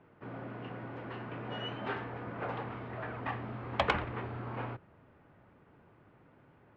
back door open and close
This is a recording of the back door at the Folsom St. Coffee Co. in Boulder, Colorado. The door opens and then closes, repeatedly.
coffee, door, shop